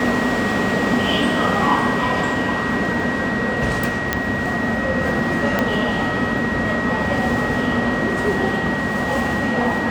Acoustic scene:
subway station